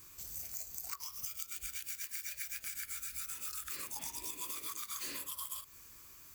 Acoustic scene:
restroom